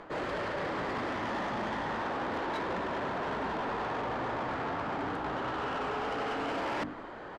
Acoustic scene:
street